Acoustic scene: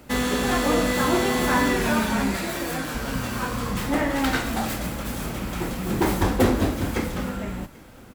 cafe